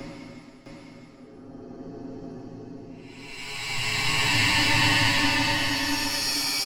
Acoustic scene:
elevator